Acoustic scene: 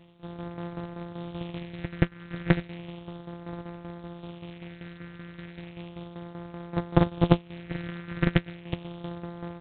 car